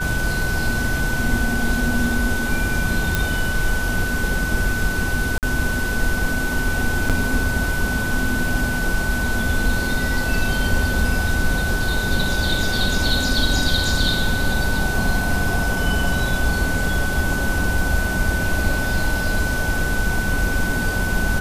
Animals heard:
Black-throated Blue Warbler, Hermit Thrush, Ovenbird, Winter Wren